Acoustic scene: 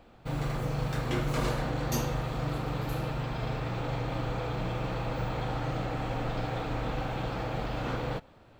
elevator